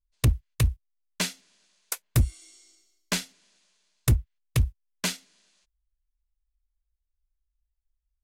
beat with snare 4 4 125bpm blobby type kick fizzy hats 3456-3466
beat with snare 4 4 125bpm blobby type kick fizzy hats
quantized, groovy, loop, beat, percs, drum, dance, drum-loop